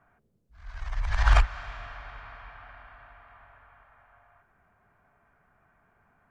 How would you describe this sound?
TITLEFLIGHT-DARK
A dark whoosh for titles, with a dissolving effect at the tail.
cinematic, drama, flight, hit, impact, intro, l3, l3rd, lower, metal, outro, ringing, sound, sting, title